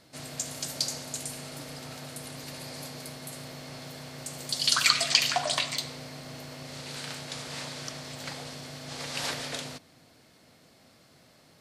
Some files were normalized and some have bass frequencies rolled off due to abnormal wind noise.